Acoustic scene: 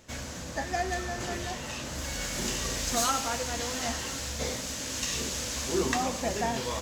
restaurant